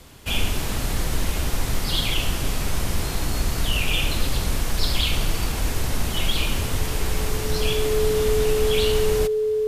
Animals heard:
Red-eyed Vireo